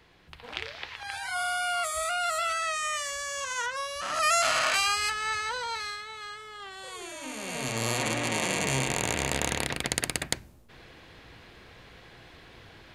creak - front door 01
A door with creaky hinges being opened slowly.